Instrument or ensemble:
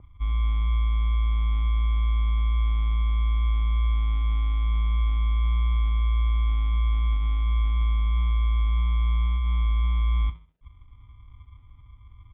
baroque soprano recorder